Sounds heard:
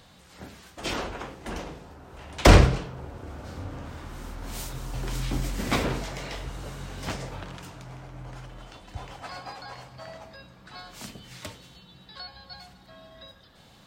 footsteps, phone ringing, window open close